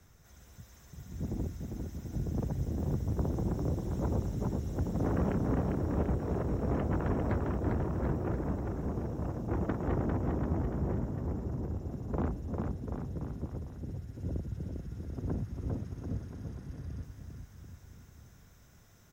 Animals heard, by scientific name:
Graptopsaltria nigrofuscata